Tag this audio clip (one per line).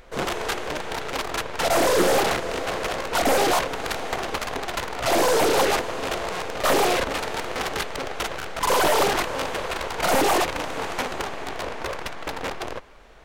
arpeggio
resonance
chords
loop
distortion
synthesizer
arp
chord
synth
static